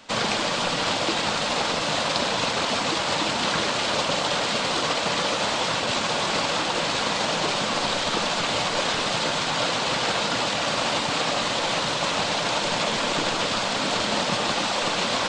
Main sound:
stream or river